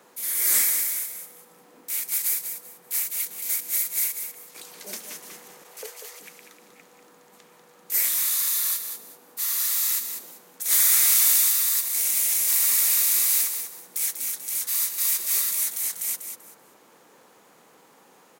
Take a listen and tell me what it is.
SFX - aerosol can spray
Close-pespective recording of an aerosol deodorant can spraying and being shaken. Various spray lengths.
Recorded for a sound design class prac using a Zoom H6 recorder with ZY capsule set to 90º.
aerosol, air, can, deodorant, spray, spray-can, spraying